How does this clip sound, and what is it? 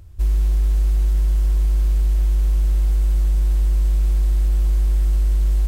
ECU-(A-XX)46
Cold, Qos, Fraser, Weather